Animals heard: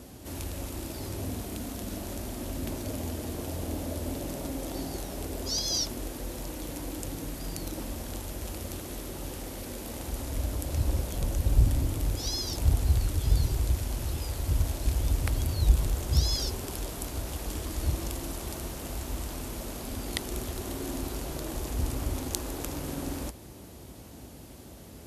Hawaii Amakihi